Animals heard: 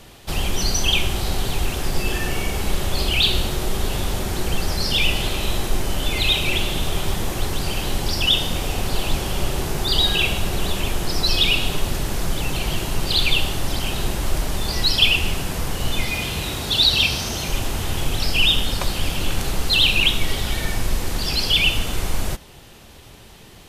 Black-throated Blue Warbler, Red-eyed Vireo, Wood Thrush